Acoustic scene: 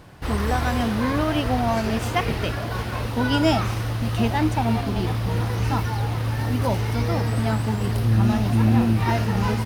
park